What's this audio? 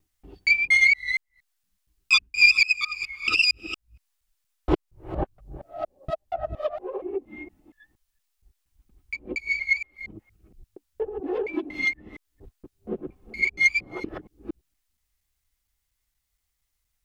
Metal Door Squeaks
A mono recording of a woodstove door hinge squeaking, after 58 seconds the handle is forced to squeal.